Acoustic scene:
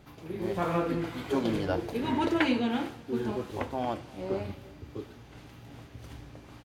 restaurant